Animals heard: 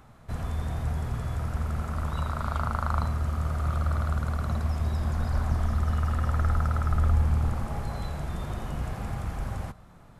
American Goldfinch, Black-capped Chickadee, Eastern Phoebe